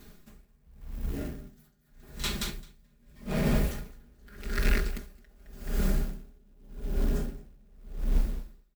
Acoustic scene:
elevator